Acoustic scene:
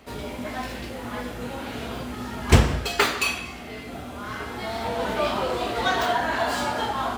cafe